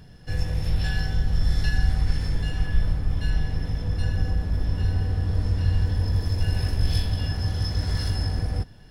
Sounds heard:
bell, train, rail transport, vehicle